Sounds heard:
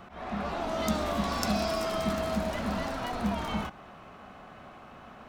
crowd, human group actions